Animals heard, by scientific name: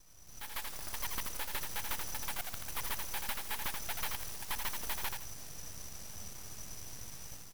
Platycleis intermedia